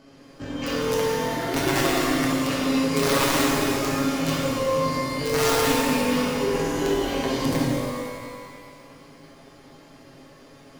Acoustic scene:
cafe